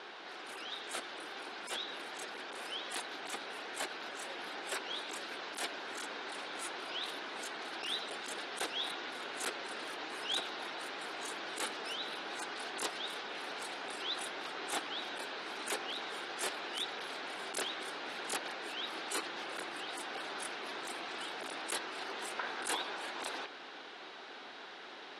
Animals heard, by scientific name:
Pholidoptera griseoaptera